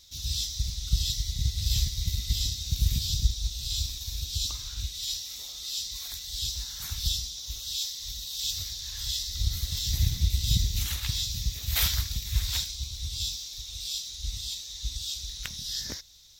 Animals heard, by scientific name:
Psaltoda plaga